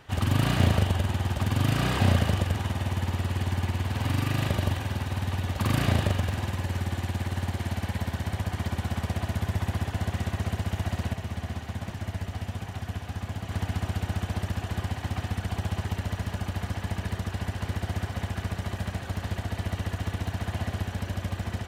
Motorcycle Yamaha Tenere 250CC Enduro Idle
250cc, acceleration, bike, close, Enduro, engine, exhaust, Idle, motorbike, motorcycle, sfx, transport